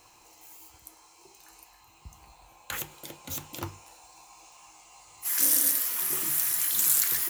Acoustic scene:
restroom